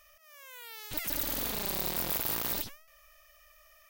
short circuit06
A different noisy laser sort of sound with more glitchy breaking up. Created with Nord Modular synth using FM and sync feedback along with pitch modulation.
modular, digital, fm, modulation, synth, nord, noise, glitch